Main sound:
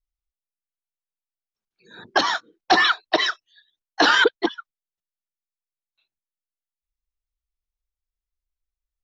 cough